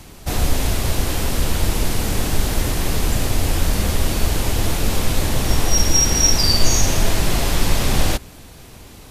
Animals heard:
Black-throated Green Warbler